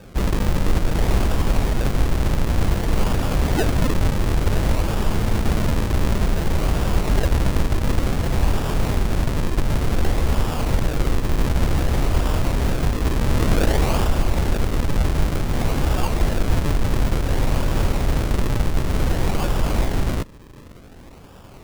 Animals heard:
Black-throated Blue Warbler, Hermit Thrush